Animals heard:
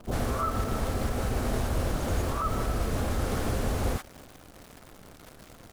Canada Goose